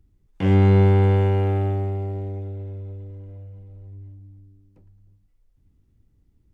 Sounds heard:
bowed string instrument, musical instrument, music